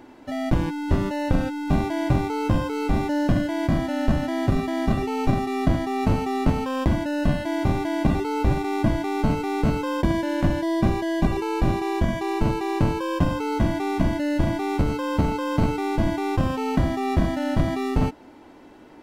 Pixel Song #18
Happy, Music, Pixel